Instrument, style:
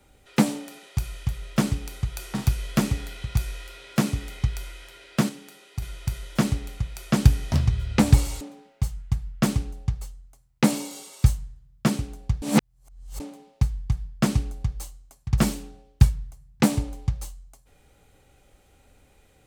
drum kit, funk